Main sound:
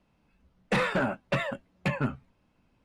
cough